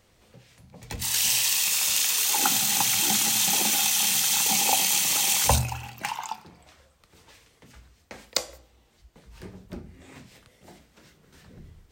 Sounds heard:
footsteps, light switch, running water